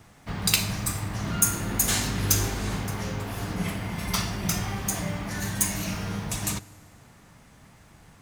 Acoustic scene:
restaurant